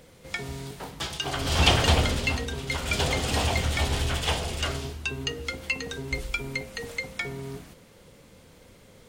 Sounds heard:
phone ringing, wardrobe drawer open close